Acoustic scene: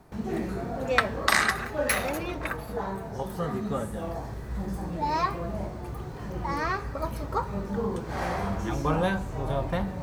restaurant